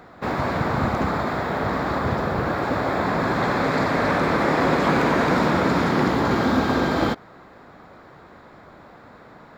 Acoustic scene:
street